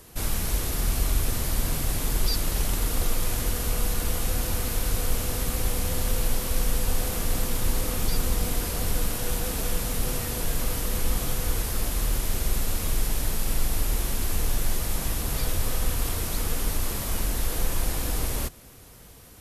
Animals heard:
Hawaii Amakihi